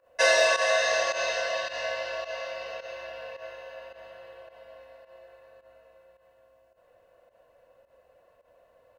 Zildjian A Custom Hi-Hat Cymbals Open Hit
Sampled off of Zildjian A-Custom Hi-Hats